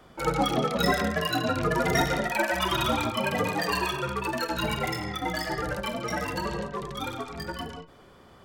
a tabla sample, granulated and pitch shifted